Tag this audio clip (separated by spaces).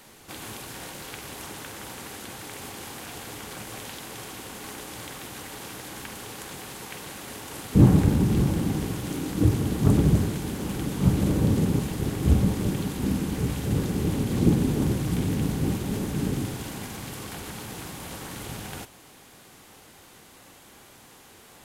rain strike thunder thunder-storm wind